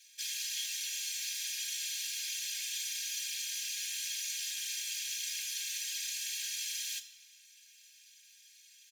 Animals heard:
Golden-crowned Kinglet, Vesper Sparrow